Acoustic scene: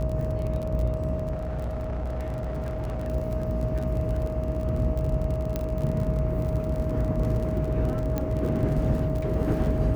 subway